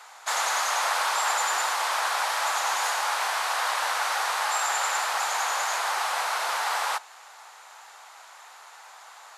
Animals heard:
Black-capped Chickadee